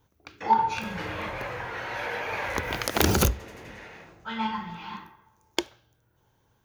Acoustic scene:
elevator